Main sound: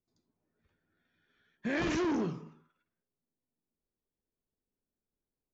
sneeze